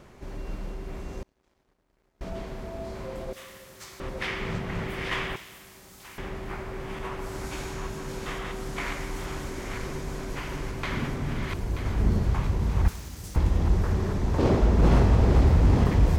subway tunnel train pass overhead short +drilling, people walk by NYC, USA
NYC, USA, by, drilling, overhead, pass, people, short, subway, train, tunnel, walk